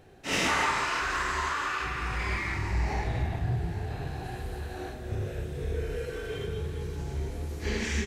POYARD BERTRAND 2018 2019 LAUGH
LAUGH
In this sound it’s a register laugh with transformation. It’s to have a more complexe song. And the goal is also to have darkest laugh than the original.
Descriptif selon la typologie de Schaeffer
Masse : Groupe de son
Timbre harmonique : terne lointain acide
Grain : rugueux
Allure : Pas de vibrato
Dynamique : violente
Profil mélodique : serpentine
Profil de masse : Site
laugh, evil, joker, mad